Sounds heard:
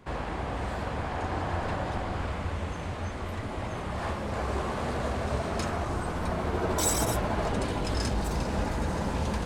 bus, motor vehicle (road), vehicle